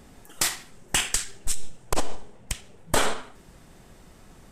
Recorded hitting myself with my mobile. Can use in scenes in which fighting occur, especially slapping.